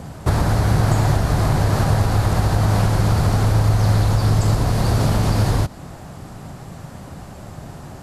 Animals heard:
American Goldfinch